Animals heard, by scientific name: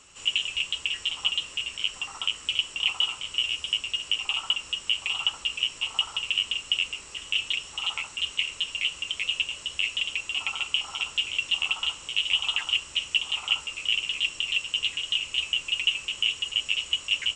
Boana bischoffi, Boana prasina, Sphaenorhynchus surdus